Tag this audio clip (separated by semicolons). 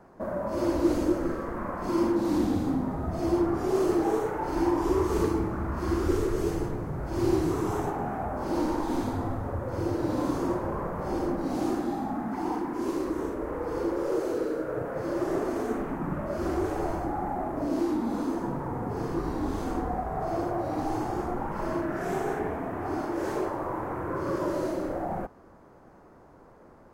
sam; pm